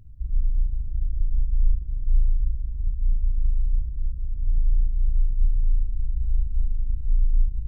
spaceship rumble bg3
made with vst instrument albino
rumble, fx, hover, soundscape, machine, dark, sci-fi, deep, electronic, energy, noise, emergency, background, pad, ambience, starship, engine, drone, impulsion, drive, futuristic, future, ambient, bridge, sound-design, atmosphere, Room, spaceship, effect, space